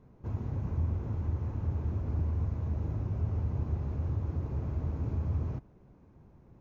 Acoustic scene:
car